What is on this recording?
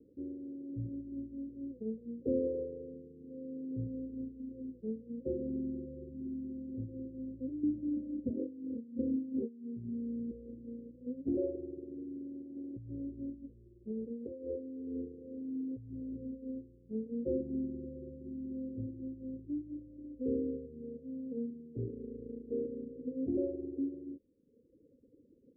Jazz Background Music Loop
Title: Shop Jazz
Genre: Jazz
I've been listening to hotel music and got inspired to compose this Jazz genre. I'm using FL Studio with some free samples & VST. I know Jazz is a colorful beings, I'm sorry for chords repetition because it's hard to make it natural and I don't have a keyboard controller either.
Loop, Percussion, Brass, Jazz, Relaxing, Music, Background, Bass